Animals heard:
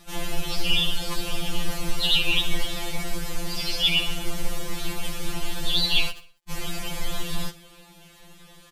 Red-eyed Vireo, Wood Thrush